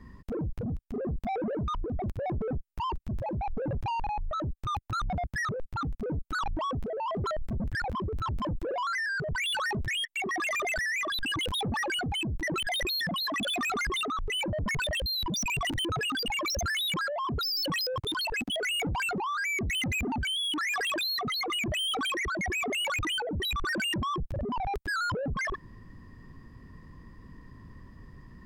Robot kind of high pitch sounds
Robotic speaking gibberish sounds
talk, data, automation, mechanical, analog, droid, computer, command, machine, speech, bionic, galaxy, spaceship, electronic, robot, alien, android, intelligent, gadget, robotic, application, interface, cyborg, space, artificial